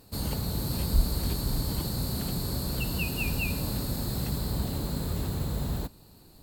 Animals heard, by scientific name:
Neocicada hieroglyphica